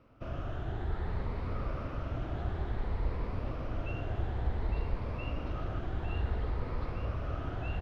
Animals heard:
American Crow, Red-winged Blackbird